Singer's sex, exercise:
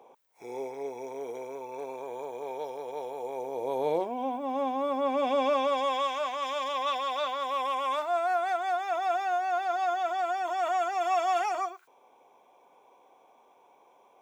male, long tones